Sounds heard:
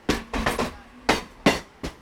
train, rail transport, vehicle